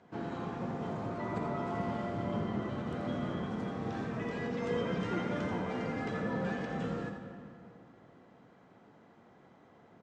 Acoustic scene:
subway